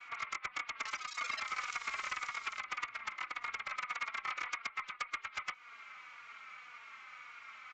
the result of some heavy duty processing in Adobe Audition and Native Instruments Reaktor
loop, industrial, electronic, percussion, noise, dark, sound-design, rhythmic, 2-bars